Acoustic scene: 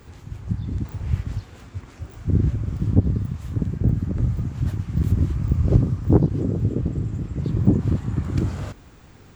residential area